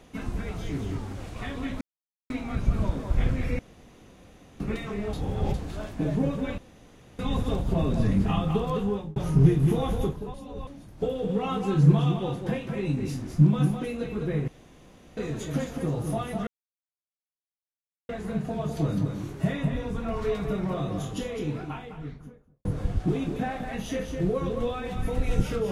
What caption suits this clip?
One of the many stores near Times Square (NYC) which are perpetually going out of business installed this public address system recently and was "going to town" trying to bring in customers. It didn't really appear to be impressing anyone.
barker, new-york-city, pitch-man, public-address, sale, sidewalk, times-square